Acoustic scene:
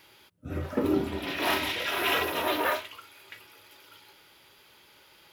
restroom